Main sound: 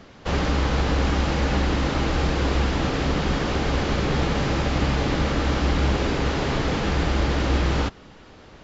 fan